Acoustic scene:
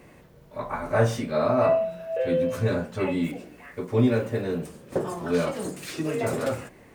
elevator